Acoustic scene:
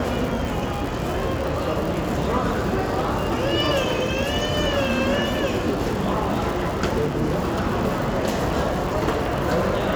crowded indoor